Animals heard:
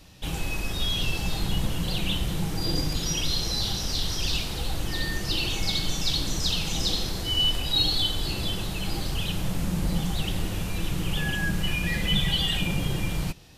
Hermit Thrush, Ovenbird, Red-eyed Vireo